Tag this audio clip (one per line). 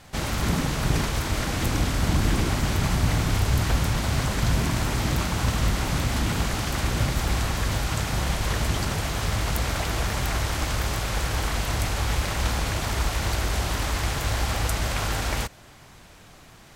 ambience
field-recording
lightning
nature
purist
rain
rumble
storm
thunder
thunderstorm
weather